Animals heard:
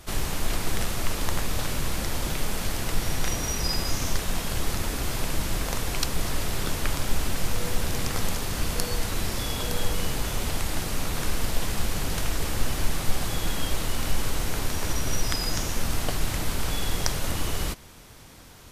Black-capped Chickadee, Black-throated Green Warbler, Mourning Dove